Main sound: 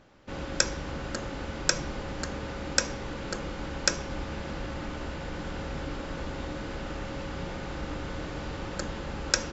valve